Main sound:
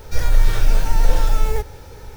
mosquito